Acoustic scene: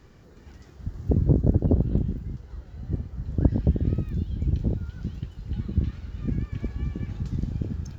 residential area